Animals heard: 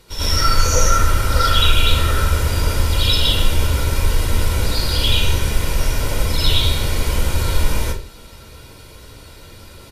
American Crow, Black-throated Green Warbler, Red-eyed Vireo